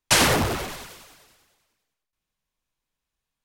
Generated with SFXR. 8 bit sounds for your sound/game designing pleasure!
8, SFX